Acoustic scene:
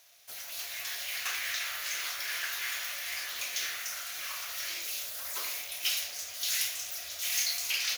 restroom